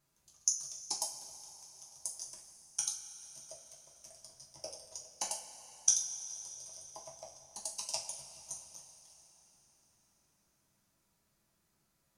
013 - Laptop Keyboard.L
Sound of a laptop keyboard while typing.